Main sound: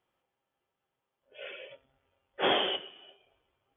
sigh